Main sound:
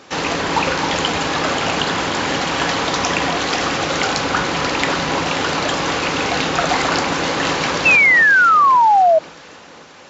pump